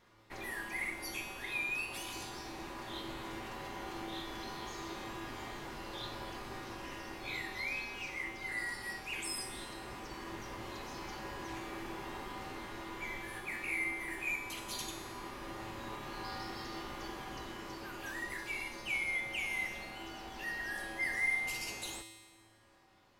las ptaki szczawnica
Beautiful morning in Polish mountains - Pieniny - the sound of birds...
ambient, birds, birdsong, morning, peace, sing, spring, tweet, woods